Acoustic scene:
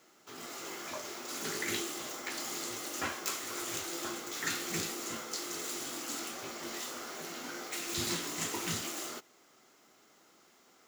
restroom